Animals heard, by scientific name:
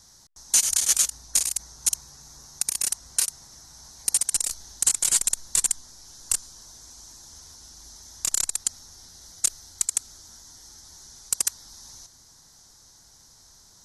Magicicada cassini